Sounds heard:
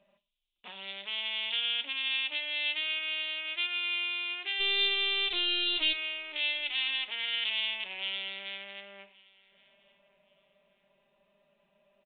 trumpet, brass instrument, musical instrument, music